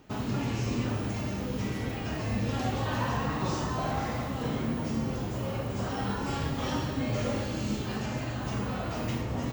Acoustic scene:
crowded indoor